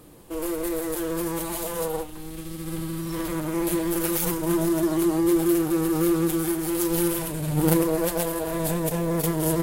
A bumblebee recorded with a Zoom h4n - onboard mics.
field-recording, bee, buzzing, h4n, bumblebee, nature, insect